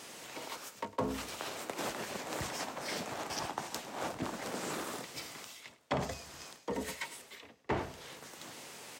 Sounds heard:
wardrobe drawer open close